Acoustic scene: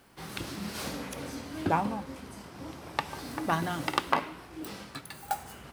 restaurant